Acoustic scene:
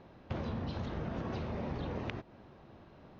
park